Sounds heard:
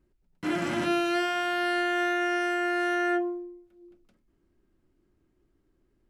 bowed string instrument, musical instrument, music